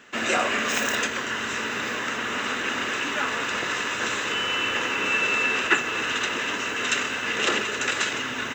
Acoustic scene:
bus